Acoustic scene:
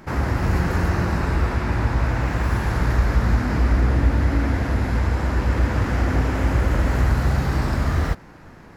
street